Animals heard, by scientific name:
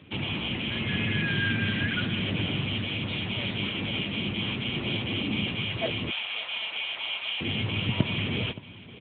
Cicada orni